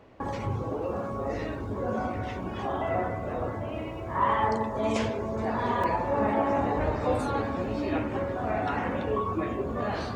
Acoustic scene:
cafe